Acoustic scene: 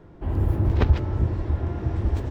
car